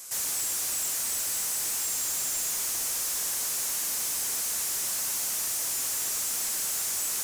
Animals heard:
Golden-crowned Kinglet